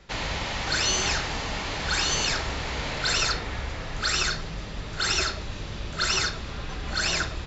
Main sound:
slide rail